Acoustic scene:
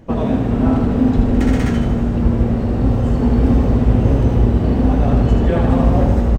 subway